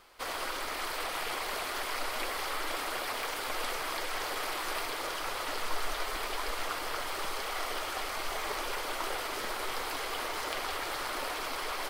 Cascading Water #3
Water Feature at Uni
water, field-recording, fountain